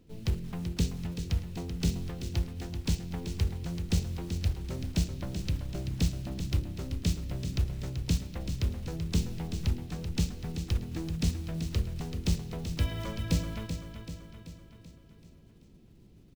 Tecno pop base and guitar.
Synths:Ableton live,Silenth1,Kontakt.
acoustic, base, chord, clean, electric, guitar, loop, metal, original, pop, quantized, rhythm, synth-bass, Tecno, track